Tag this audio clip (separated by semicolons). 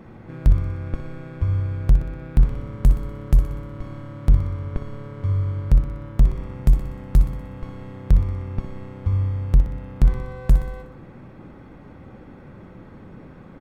science-fiction; freestyle; experimental; sci-fi; minimal-music; synth; trip; synthesizer; analogue; analog; trippy; noise; psychedelic; beat; spacesynth; jam; arpeggiator; arpeggio; arp; space